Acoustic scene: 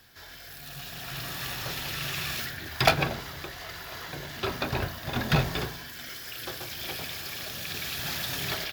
kitchen